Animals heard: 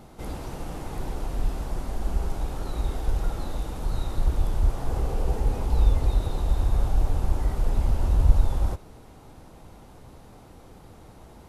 Red-winged Blackbird